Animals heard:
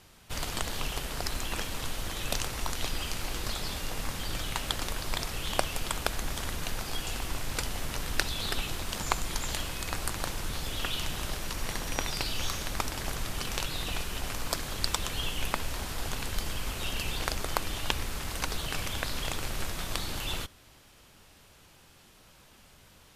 Black-throated Green Warbler, Blackburnian Warbler, Red-eyed Vireo